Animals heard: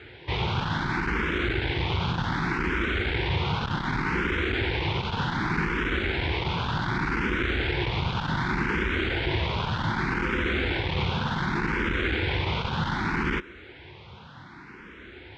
Ovenbird